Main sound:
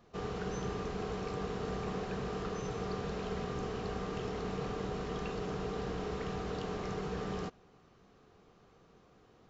pump